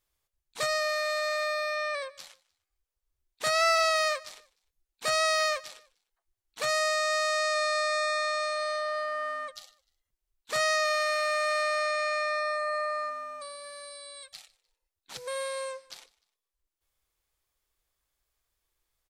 party horn 1/3 clean
horn, party, clean, festival